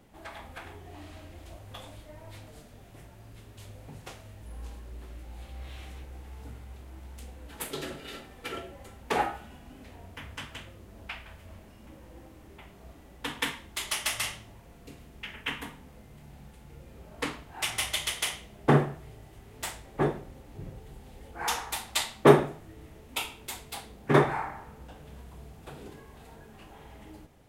paisaje sonoro café 2 min
paisaje sonoro de una campana de la basura y mi máquina de café, hecho para proyecto colaborativo de TRAMAS, espacios de experimentación artística
te invitamos a ver el proyecto en el que se te invita a colaborar interviniendo estos paisajes